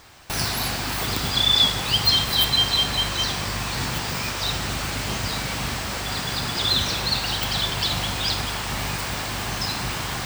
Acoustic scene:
park